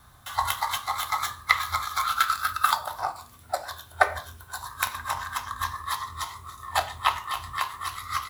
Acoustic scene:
restroom